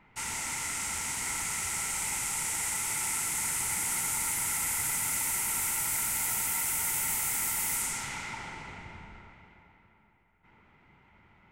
Dance Sweep (135bpm)
Just a simple rising frequency sweep made with Ableton's Operator with some added phasing.
Dance, Effect, FX, Sweep, Trance